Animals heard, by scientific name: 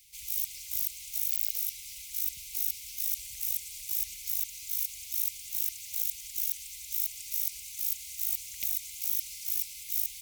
Modestana ebneri